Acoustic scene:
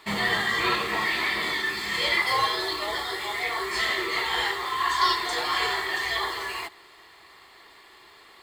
crowded indoor